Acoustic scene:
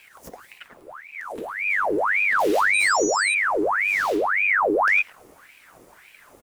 elevator